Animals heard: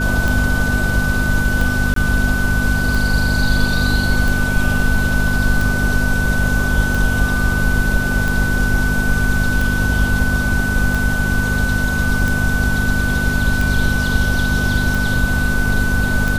Eastern Wood pewee, Ovenbird, Pine Warbler